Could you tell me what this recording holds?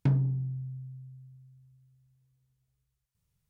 X-Act heavy metal drum kit==========================Drum kit: Tama RockstarSnare: Mapex mapleCymbals: ZildjianAll were recorded in studio with a Sennheiser e835 microphone plugged into a Roland Juno-G synthesizer. Cymbals need some 15kHz EQ increase because of the dynamic microphone's treble roll-off. Each of the Battery's cells can accept stacked multi-samples, and the kit can be played through an electronic drum kit through MIDI.